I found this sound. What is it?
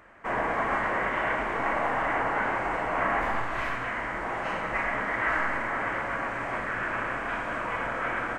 industrial ambience
An edited recording that sounds like what it might be like inside a chemical factory. Actually, it's a slightly modified version of my bubbling brew recordings. Enjoy!